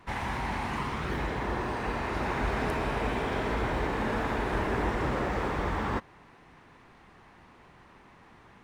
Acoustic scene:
street